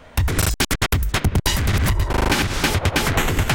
"glitch loop processed with plugins"